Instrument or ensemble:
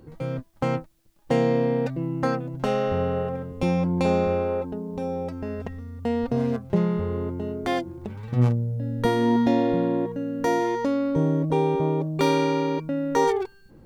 acoustic guitar